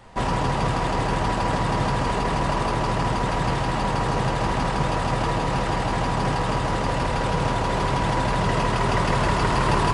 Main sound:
bus